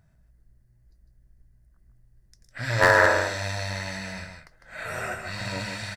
26-angry fox
angry fox sound
angry, anger, fox